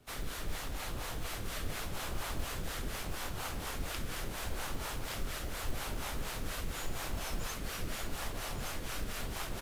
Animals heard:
Brown Creeper